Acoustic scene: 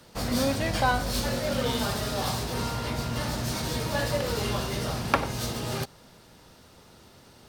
restaurant